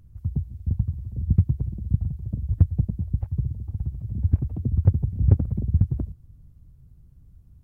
rolling an apple in a hollowed out pumpkin; recorded with a Zoom H2 to Mac/HD